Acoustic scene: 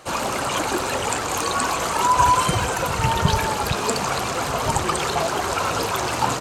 park